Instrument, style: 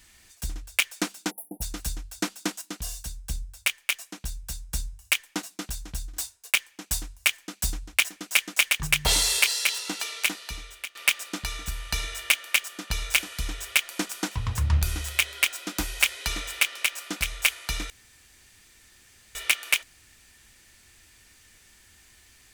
drum kit, latin